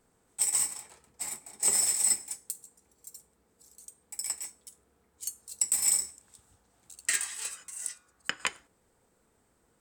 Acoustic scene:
kitchen